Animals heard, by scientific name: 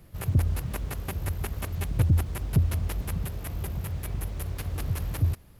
Kikihia muta